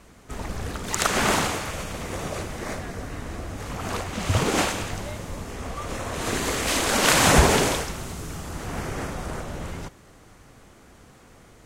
Daytime on the Seven Mile Beach in Negril, Jamaica. Small waves break, there is a powerboat passing.